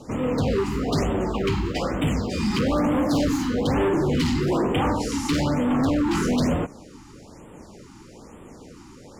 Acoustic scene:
cafe